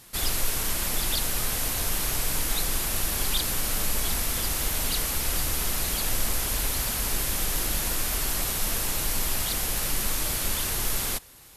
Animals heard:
House Finch